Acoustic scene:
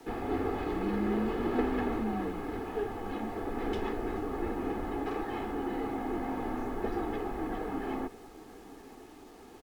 bus